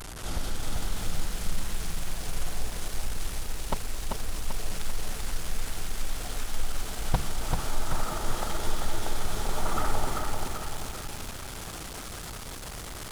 GGB suspender SE20SW
Contact mic recording of the Golden Gate Bridge in San Francisco, CA, USA at southeast suspender cluster #20. Recorded December 18, 2008 using a Sony PCM-D50 recorder with hand-held Fishman V100 piezo pickup and violin bridge.